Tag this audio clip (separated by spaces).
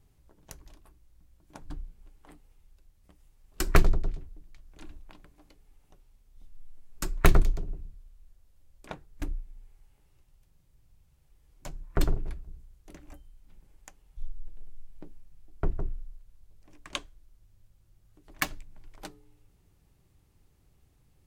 door house lock open